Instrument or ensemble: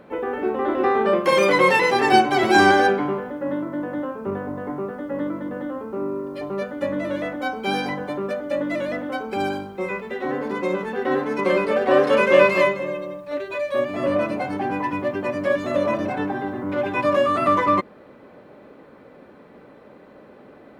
accompanied violin